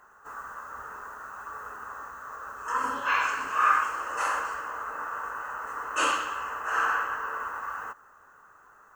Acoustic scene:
elevator